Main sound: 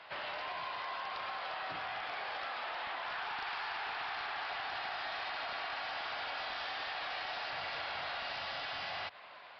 shout